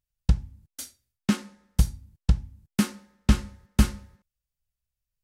A generic pop/rock drum loop created using a free MIDI software.